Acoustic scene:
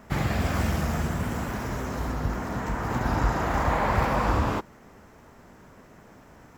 street